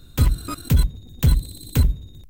groove1 114 bpm drum loop
drum, loop